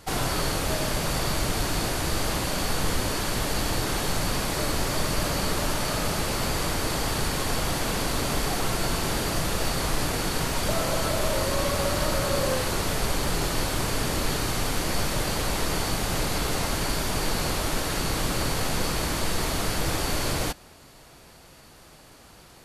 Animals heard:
Common Potoo